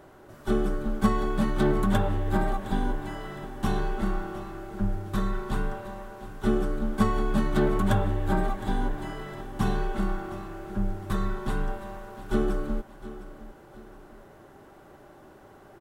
I recorded the acoustic guitar with Audacity, then added the FX with Reaper. It is named 5pm because that was the time when I recorded it.
In Reaper I made 3 tracks of the same recording and added different FX to each one:
Track 1 contained reverb and flange with adjusted tempo.
Track 2 contained a pitch delay doubler.
Track 3 contained a resonant lowpass filter - low quality.
acoustic, guitar, music